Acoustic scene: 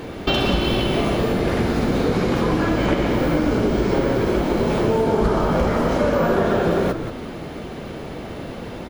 cafe